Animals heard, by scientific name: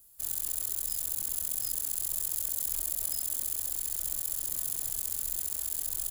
Conocephalus fuscus